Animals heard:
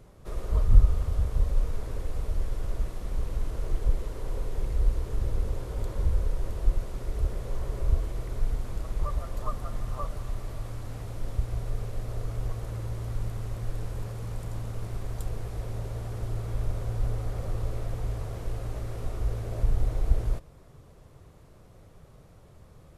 Canada Goose